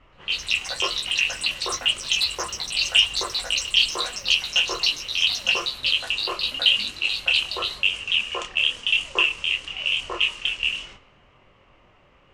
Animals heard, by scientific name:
Boana bischoffi, Boana faber, Physalaemus cuvieri, Sphaenorhynchus surdus